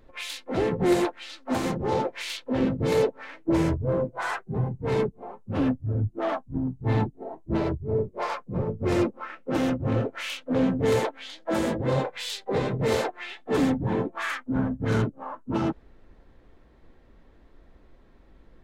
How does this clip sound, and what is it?
Raven 2 loop
Proof of concept that a musical loop with lots of instruments can still be processed into something very different and usable in a different musical context.
Used luckylittleraven's loop:
Volcano dual filter with various LFOs controlling the frequency of the two filters in series mode.
The cadence of the filter movement gives this loop a slower pace than the original, while the range of the frequency sweep still manages to keep some drama/excitment.
filter, musical, music